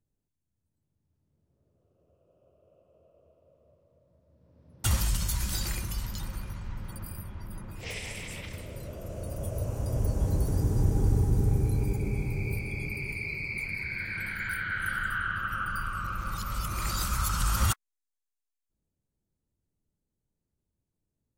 ghost out of mirror
a ghost comes out of a mirror, for a stage production I'm working on.
klankbeeld's "horror ghost 38" and "horror ghost 39"
wolfsinger's "weirdbreath"
and themfish "glass house2" (which in turn is a combination of Alcove Audio's "BobKessler-Break Glass", schluppipuppie's "tsch - 02", "Glass Break" 1 through 5 from RHumphries "glass pack", gezortenplotz's "magic_mirror_crash", and HerbertBoland's "CinematicBoomNorm")
the sounds were edited with Audacity
spooky, drama, horror